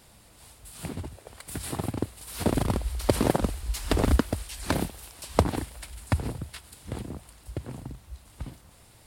footsteps in snow 3
footsteps, steps, winter